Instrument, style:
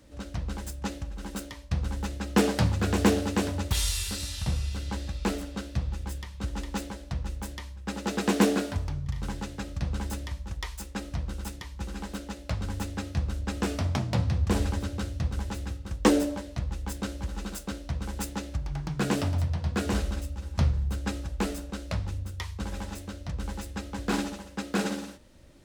drum kit, latin